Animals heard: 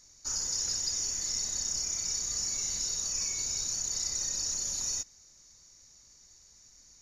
Black-faced Antthrush, Gray Antwren, Gray-fronted Dove, Hauxwell's Thrush, Thrush-like Wren